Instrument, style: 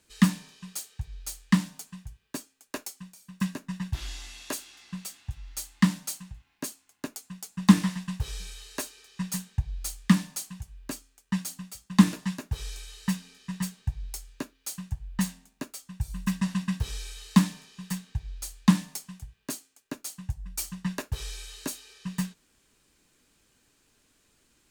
drum kit, funk